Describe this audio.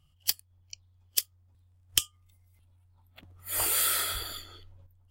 Having A Smoke
Recording of me lighting a cigarette with a disposable lighter. Noise Reduction used. Recorded at home on Conexant Smart Audio with AT2020 USB mic, processed with Audacity.
after-sex, cigar, cigarette, inhaling, relax, smoker, smoking, tobacco